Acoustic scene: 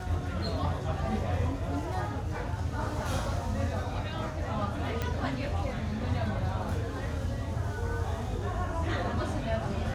restaurant